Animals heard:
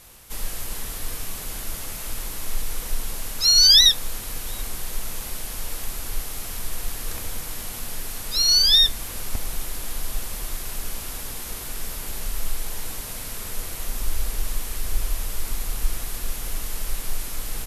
Hawaii Amakihi